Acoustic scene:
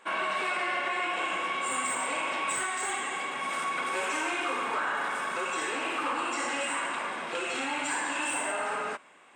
subway station